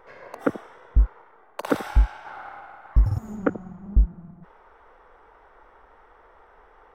Third sound in this series for dare 37:
Still at 120 BPM and should work well if used together with the first 2 sounds in this pack to build more complext rhythms / sequences.
Created from modified versions of the following sounds:
I find it actually amazing that so much sound variety has been created from such simple and short sounds.
Some of the sounds in this loop use a high amount of reverb provided by the free VST effect Glaceverb by Dasample.